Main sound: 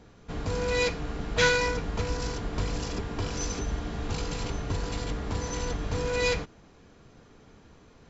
slide rail